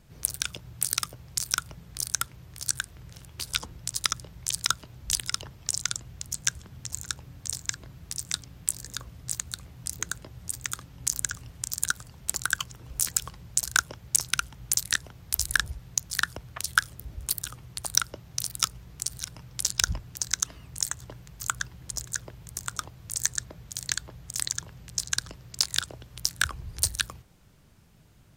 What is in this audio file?
ASMR Mouth Sounds 1
Relaxing ASMR mouth sounds
sounds, relax, saliva, mouth